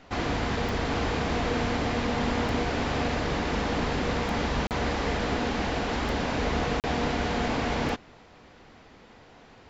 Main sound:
fan